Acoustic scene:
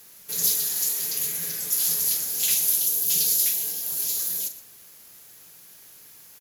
restroom